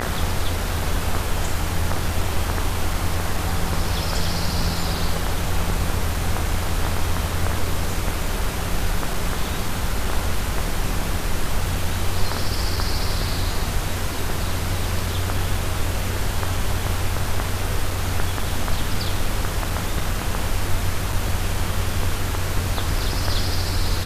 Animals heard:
Ovenbird, Pine Warbler